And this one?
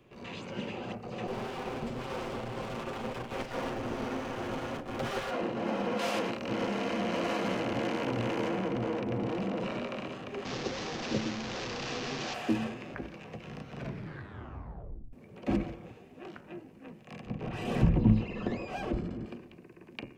A hydrophone field-recording of sections of ice being levered against the main body of ice in a pond.DIY Panasonic WM-61A hydrophones > FEL battery pre-amp > Zoom H2 line-in.
crack, creak, field-recording, groan, hydrophones, ice, lever, spaced-pair, squeal, thump, trosol, water